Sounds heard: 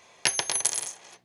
coin (dropping), domestic sounds and home sounds